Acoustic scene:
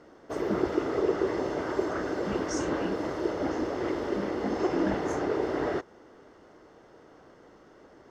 subway